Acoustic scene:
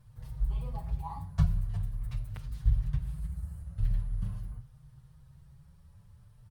elevator